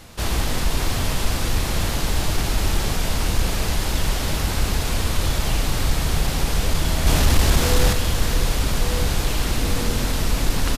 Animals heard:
Blue-headed Vireo, Mourning Dove